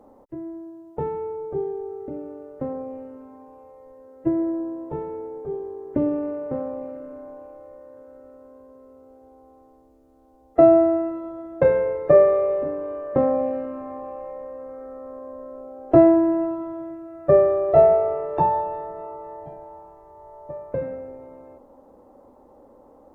22. Música ambiente
Ambience music relaxing
ambience, music